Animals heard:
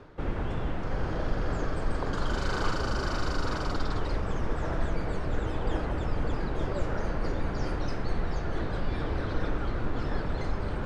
Blackburnian Warbler, Red Squirrel